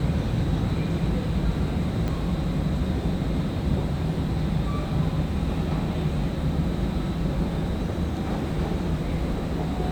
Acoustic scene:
subway station